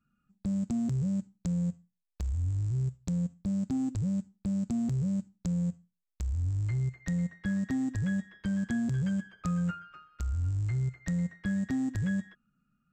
dramatic and minimalist theme with psychadelic salsa piano and some kind of sub dub bass
You can use the full version, just a piece of it or mix it up with 8 bar loopable chunks.
phantom, sub, drama, bass, loop, music, dramatic, danger, theme, piano, salsa, retro, promise, psychadelic, pact, circus, synth, dub, video, game, loopable, electro